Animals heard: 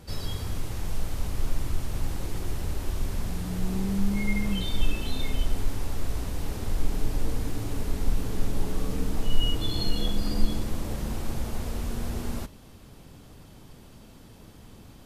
Hermit Thrush